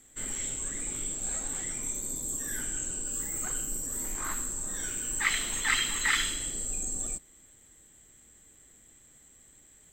Birds in the forest from Utria at dusk, El Valle
Recordings of singing birds at dusk in the forest on the way to PNN Utria close to EL Valle, Choco, Colombia